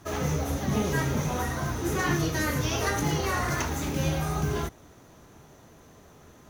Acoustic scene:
cafe